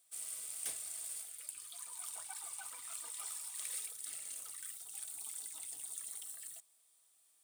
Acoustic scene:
kitchen